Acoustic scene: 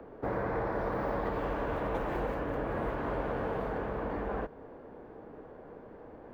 car